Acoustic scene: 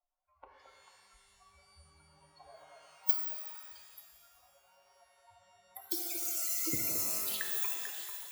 restroom